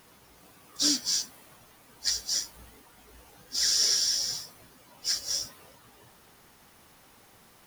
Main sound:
sniff